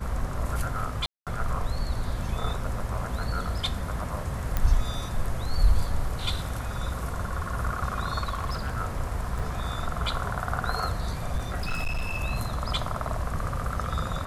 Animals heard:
Common Grackle, Eastern Phoebe, Red-winged Blackbird, unidentified bird